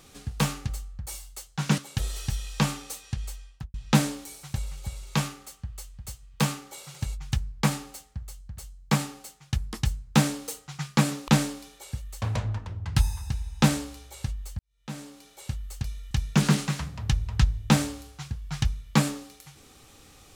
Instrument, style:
drum kit, rock